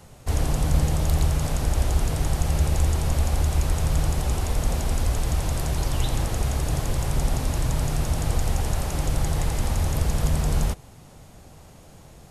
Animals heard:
Red-eyed Vireo